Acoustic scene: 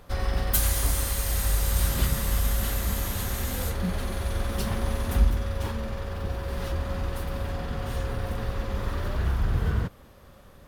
bus